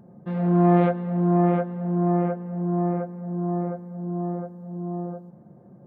Distorted and echoed flute phrases played on my Casio synth.